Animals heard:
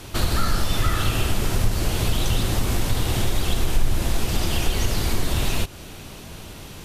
American Crow, Chestnut-sided Warbler, Red-eyed Vireo, Wood Thrush